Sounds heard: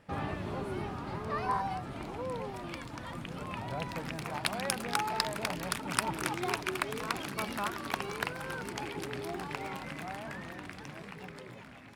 crowd, fireworks, human group actions, explosion